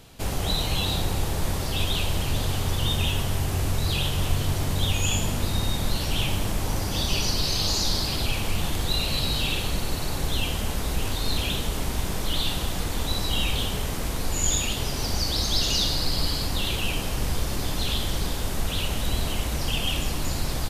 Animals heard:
Brown Creeper, Chestnut-sided Warbler, Eastern Wood pewee, Pine Warbler, Red-eyed Vireo